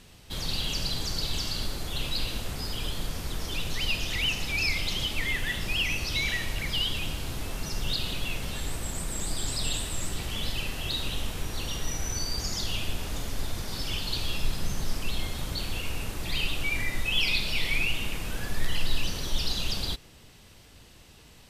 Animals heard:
Black-and-white Warbler, Black-throated Green Warbler, Ovenbird, Red-eyed Vireo, Rose-breasted Grosbeak, Wood Thrush